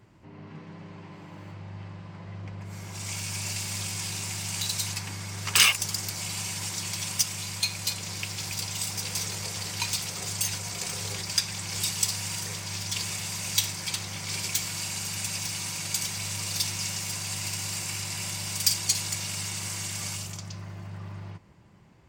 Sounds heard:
cutlery dishes, microwave, running water